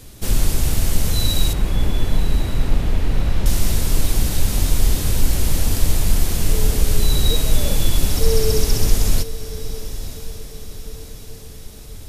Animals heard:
Black-capped Chickadee, Mourning Dove, Northern Parula